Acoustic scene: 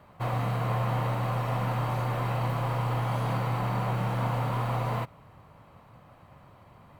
elevator